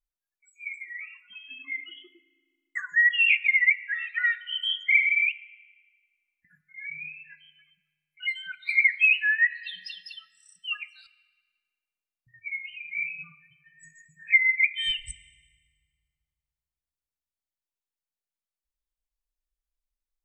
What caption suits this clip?
recording of blackbird song on my sony minidisc MZ RH910 in July of 2009 in the local park. I think it is mainly blackbirds giving it loads here. I cleaned up the surrounding intrusive ambiance a little too hard in this case, hence a strange burbling noticable instead of sounds of passing planes, noisy people- argh!